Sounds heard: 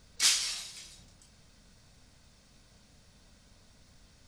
shatter, glass